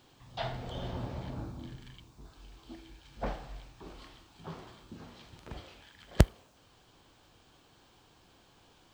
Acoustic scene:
elevator